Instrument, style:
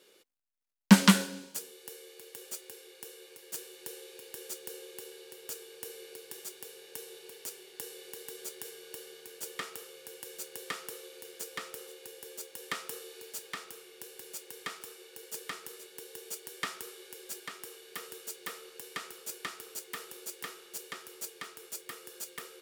drum kit, afrocuban